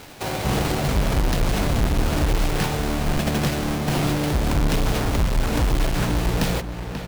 Power Donk II can be used with the first loop. They are both in my 'Loopy Tunes' pack. Equipment Zoom R8, Ibenez Guitar, LTD Bass and I did the Donk with Hydrogen Advanced Drum Software.